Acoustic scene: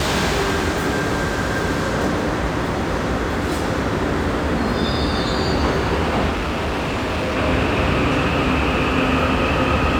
subway station